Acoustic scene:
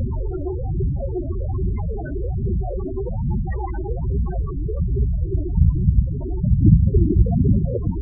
subway station